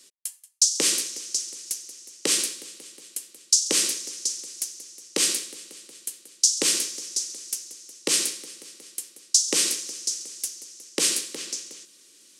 165 bpm - Broken Beat - Backbeat
This is a small Construction kit - Lightly processed for control and use ... It´s based on these Broken Beat Sounds and Trip Hop Flavour - and a bit Jazzy from the choosen instruments ... 165 bpm - The Drumsamples are from a Roality free Libary ...
Backbeat, Beat, Broken, Construction, kit